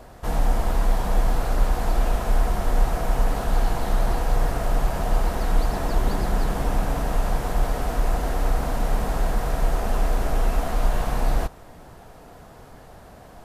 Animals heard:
Common Yellowthroat